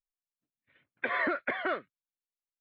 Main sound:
cough